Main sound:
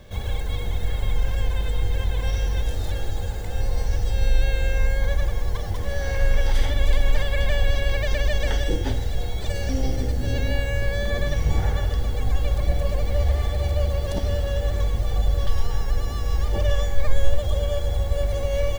mosquito